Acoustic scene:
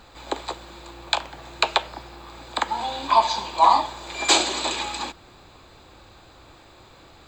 elevator